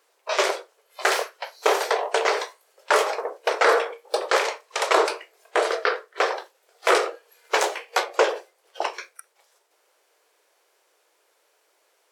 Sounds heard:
walk and footsteps